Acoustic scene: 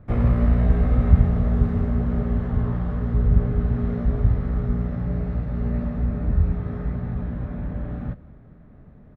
street